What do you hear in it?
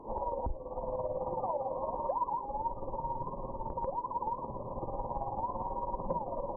electronic generated sonic object non human female voices modulations sample 1
electronic algorithmic sonic objects
non-human-voices-modulation, female-voices, electronic-sound